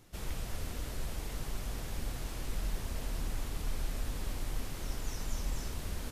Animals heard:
American Redstart